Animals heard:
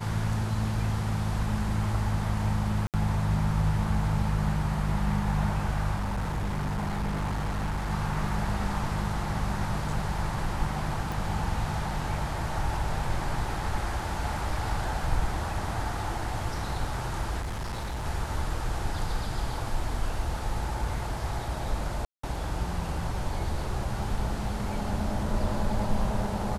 American Goldfinch